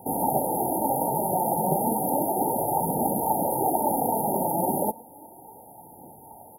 strong river gurgling
Stream running noisily over stones, gurgling in pools. Recorded on Zoom H2 in the south of sweden.
gurgling, waterfall, babbling, flowing, brook, creek, stream, river, running, water, rivulet